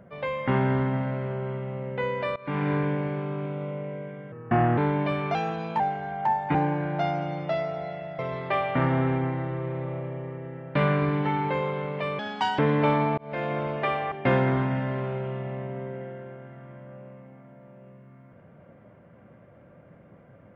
pianomotive (piano only)
A calm piano musical motive that can be used as a soundtrack. This version contains piano only.